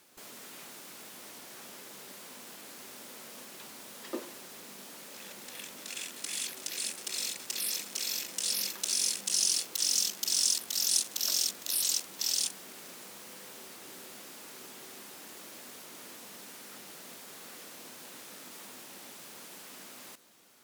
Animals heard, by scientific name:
Chorthippus mollis